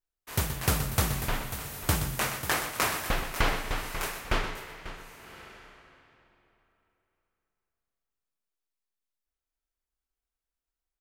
20140316 attackloop 120BPM 4 4 Analog 1 Kit ConstructionKit ElectronicPercussion14
This loop is an element form the mixdown sample proposals 20140316_attackloop_120BPM_4/4_Analog_1_Kit_ConstructionKit_mixdown1 and 20140316_attackloop_120BPM_4/4_Analog_1_Kit_ConstructionKit_mixdown2. It is an electronic percussion loop which was created with the Waldorf Attack VST Drum Synth. The kit used was Analog 1 Kit and the loop was created using Cubase 7.5. Various processing tools were used to create some variations as well as mastering using iZotope Ozone 5.
electronic, percussion, ConstructionKit, loop, dance, rhythmic, electro, 120BPM